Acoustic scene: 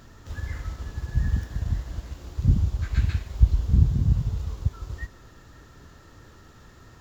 park